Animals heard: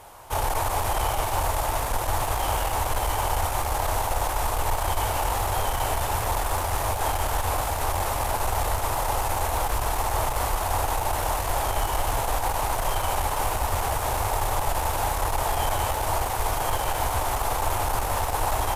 Blue Jay